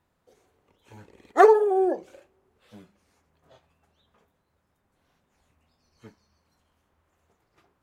This was recording near a dog crate with dogs
barking, growling, woof, dog, animal, outdoor